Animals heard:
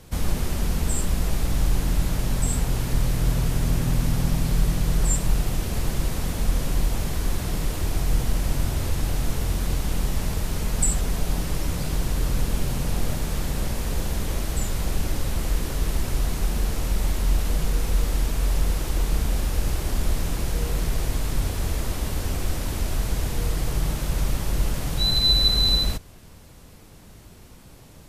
White-throated Sparrow